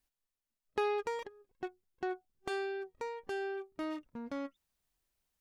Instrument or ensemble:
acoustic guitar